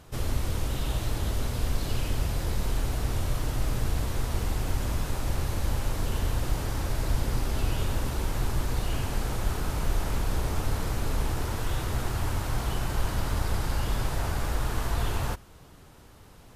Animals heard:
Ovenbird, Red-eyed Vireo